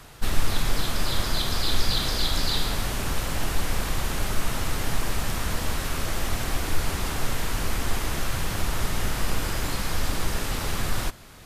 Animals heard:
Black-throated Green Warbler, Dark-eyed Junco, Ovenbird